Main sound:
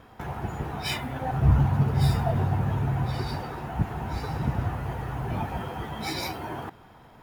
sigh